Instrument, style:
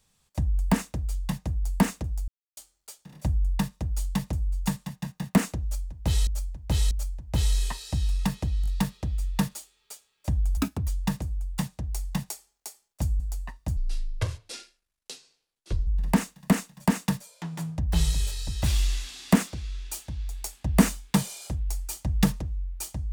drum kit, neworleans